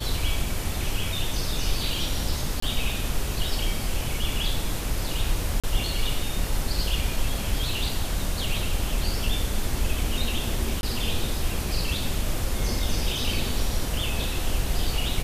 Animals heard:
Indigo Bunting, Red-eyed Vireo